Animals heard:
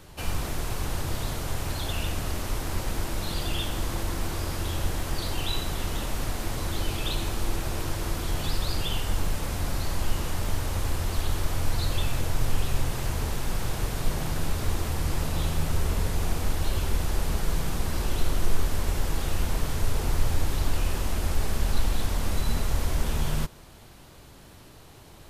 Red-eyed Vireo